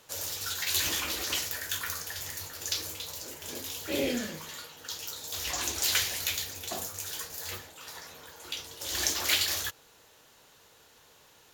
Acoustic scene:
restroom